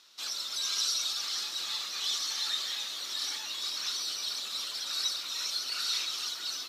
Birds - Australian outback
Recording on iPhone while camping in Australian outback. Pretty wild and loud but may be useful for one of your projects.
australia, birds, birdsong, country, field-recording, nature, spring